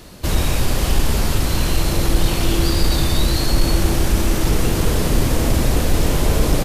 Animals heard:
Eastern Wood pewee, Red-eyed Vireo